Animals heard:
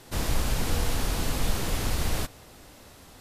Mourning Dove